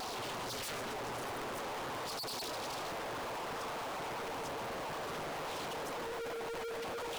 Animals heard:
Gray Catbird, Red-winged Blackbird